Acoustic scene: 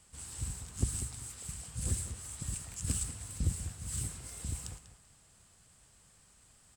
residential area